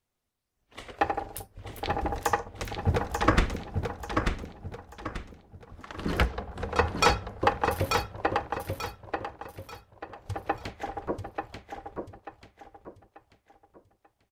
Opening and Closing of a Fridge with wiggling glass bottles